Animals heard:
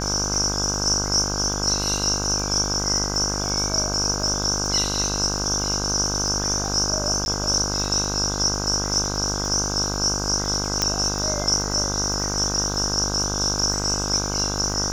Black-faced Antthrush, Cobalt-winged Parakeet, Hauxwell's Thrush, Russet-backed Oropendola, unidentified bird